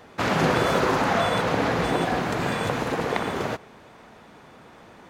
city ambient 01
city ambient, traffic in City Poznan Poland, recorder - zoom h4n
field-recording, soundscape, ambience, atmosphere, noise, ambient, city, traffic